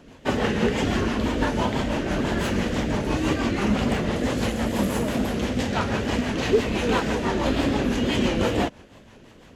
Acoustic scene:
crowded indoor